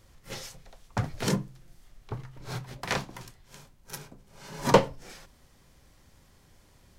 the sound of feel scraping the stairs of a house in london